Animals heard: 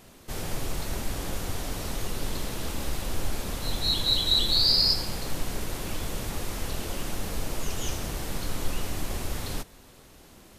Black-throated Blue Warbler